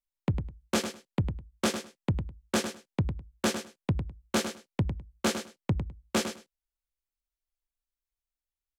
133-old-dmachine-straight
drum machine styled loop 133bpm
drummachine, drum